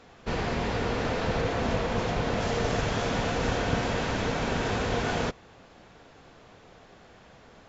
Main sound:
fan